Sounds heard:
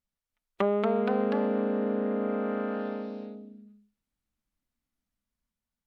wind instrument and woodwind instrument, musical instrument, music